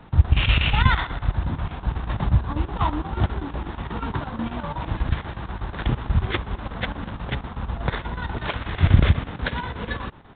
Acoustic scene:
park